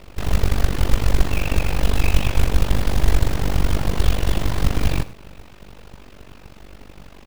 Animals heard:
American Robin, Blue-headed Vireo, Ovenbird